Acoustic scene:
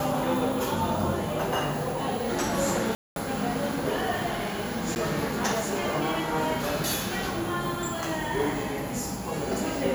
cafe